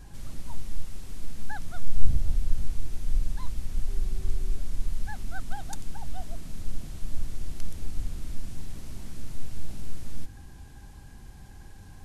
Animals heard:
Hawaiian Petrel